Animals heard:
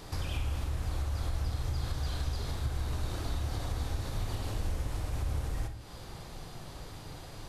Ovenbird, Red-eyed Vireo